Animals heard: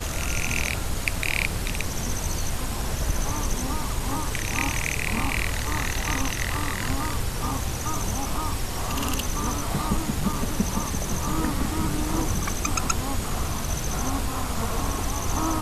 Egyptian Goose